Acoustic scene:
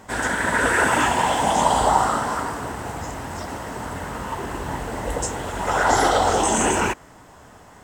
street